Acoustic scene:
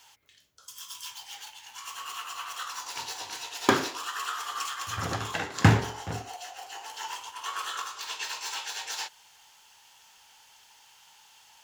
restroom